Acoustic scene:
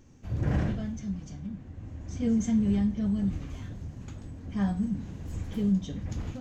bus